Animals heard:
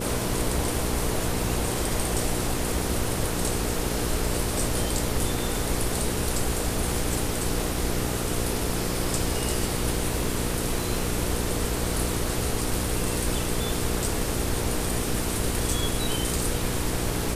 Hermit Thrush